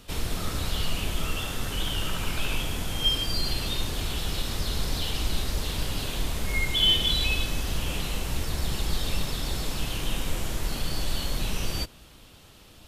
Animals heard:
American Crow, Black-throated Green Warbler, Dark-eyed Junco, Hermit Thrush, Ovenbird, Red-eyed Vireo, Scarlet Tanager